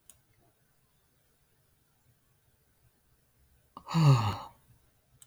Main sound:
sigh